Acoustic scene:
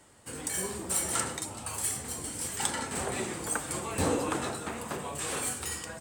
restaurant